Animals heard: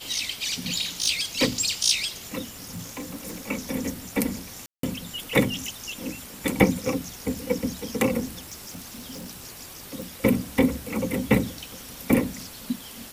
Common Bulbul, White-browed Sparrow-Weaver